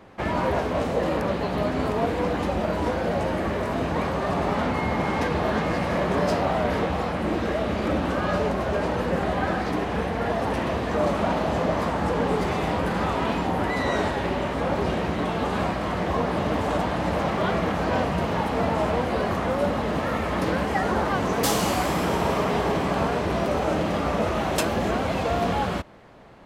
Recording of the Renfrew County fair in small town Ontario. Recorded using the H2N zoom recorder.